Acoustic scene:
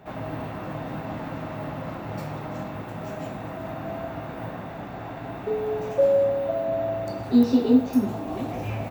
elevator